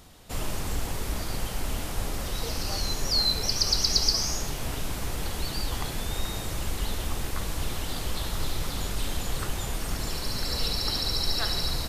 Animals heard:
Black-throated Blue Warbler, Blackburnian Warbler, Eastern Wood pewee, Ovenbird, Pine Warbler, Red-eyed Vireo